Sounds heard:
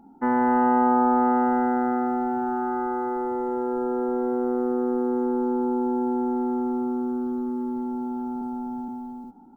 piano, keyboard (musical), musical instrument, music